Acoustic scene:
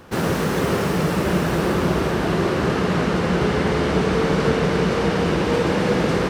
subway station